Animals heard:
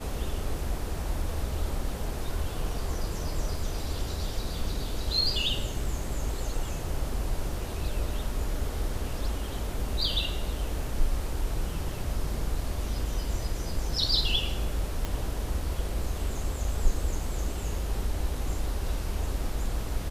Black-and-white Warbler, Nashville Warbler, Ovenbird, Red-eyed Vireo